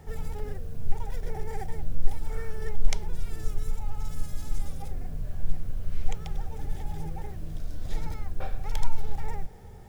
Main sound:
mosquito